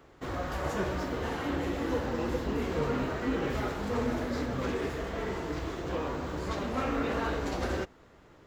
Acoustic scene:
crowded indoor